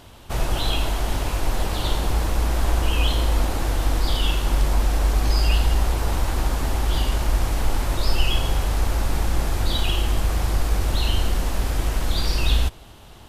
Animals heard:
Red-eyed Vireo